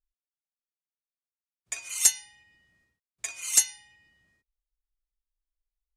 metal scrape02
Knife, Metal, Scrape, Sharp, Sword